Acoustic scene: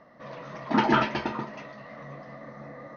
restroom